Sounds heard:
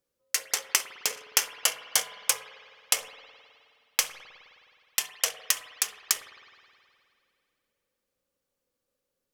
tap